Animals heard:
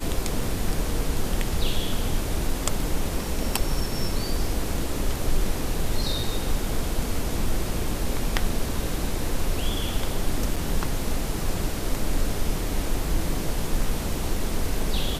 Black-throated Green Warbler, Blue-headed Vireo